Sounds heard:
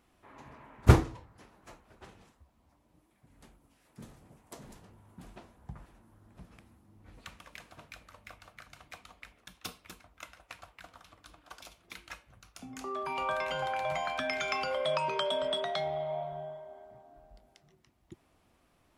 footsteps, keyboard typing, phone ringing, window open close